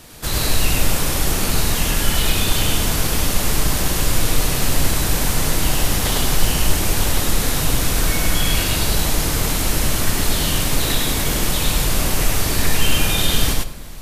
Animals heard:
Blue-headed Vireo, Hermit Thrush